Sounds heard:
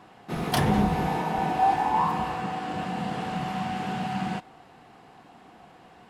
mechanisms